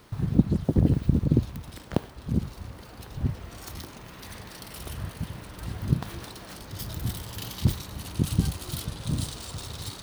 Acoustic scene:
residential area